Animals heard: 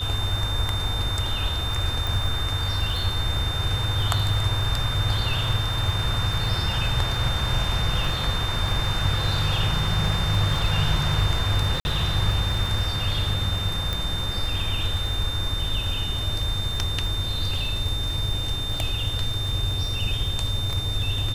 Red-eyed Vireo